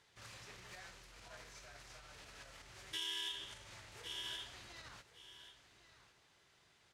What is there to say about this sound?
Puerto Vallarta4 part1
First half of a binaural field recording of street sounds outside an internet/coffee shop in old town Puerto Vallarta,Mexico. Location is at the intersection of Olas Altas and Basillo Badillo streets. Recorded on a Sony minidisc MZ-N707. Microphone is homemade consisting of Panasonic capsules mounted into headphones.
binaural, city, field-recording, street